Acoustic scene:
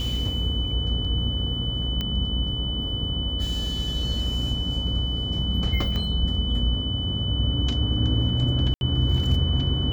bus